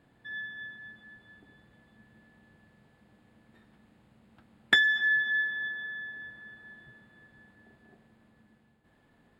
Piano C6 2 keer
In the rehearsal room stands a very detuned piano, the mechanism is out, I plucked the strings and recorded a couple. Here C6 string plucked. Recorded with Sony PCM D50.